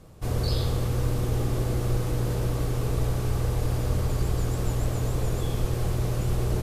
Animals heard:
Black-and-white Warbler, Blue Jay, Yellow-bellied Flycatcher